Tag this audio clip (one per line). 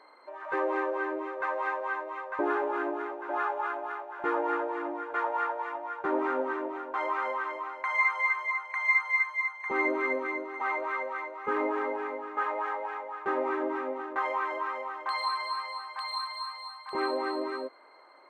websynths
synth
synthesizer
echo